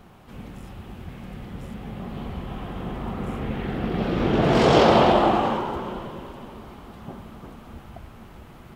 English Countryside (Suffolk) - Car Drive-by - Distant
A car drives by in the distance whilst out in the English countryside of Suffolk -- If you find this sound helpful, I'm happy to have a coffee bought for me ☕ (but you don't have too!)
♪♫ | RK - ☕ Buy me a coffee?